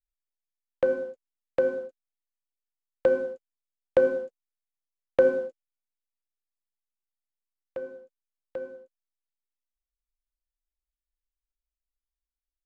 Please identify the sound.
Some plucks with old zither instrument recorded at home, retuned in Ableton.